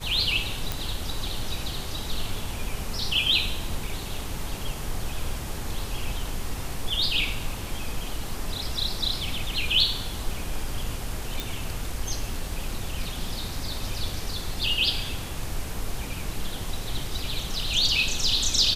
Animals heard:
Mourning Warbler, Ovenbird, Red-eyed Vireo